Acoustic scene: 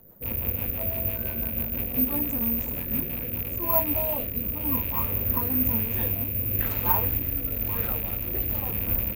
bus